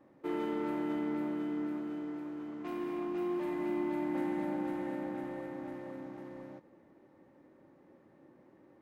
Pitched Bell 02
2, bell, iris, low, pitched, sampled, slow